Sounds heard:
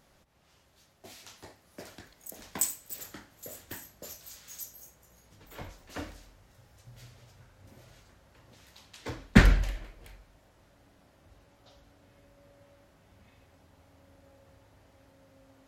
door open close, footsteps, keychain